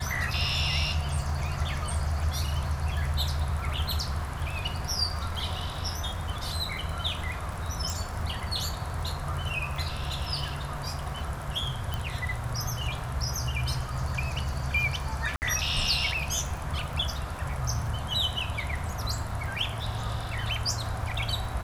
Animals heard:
Gray Catbird, Red-winged Blackbird, Swamp Sparrow